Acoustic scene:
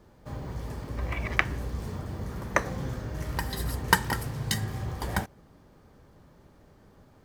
restaurant